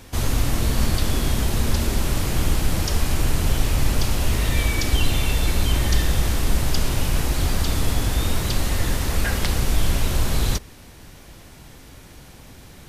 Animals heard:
Black-and-white Warbler, Eastern Wood pewee, Hermit Thrush